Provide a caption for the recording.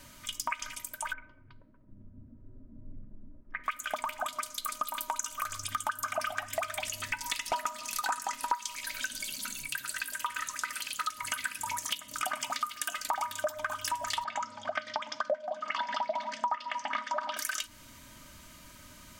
20190102 Spraying Water into the Toilet 04
Spraying Water into the Toilet
bathroom, plumbing, spray, toilet, water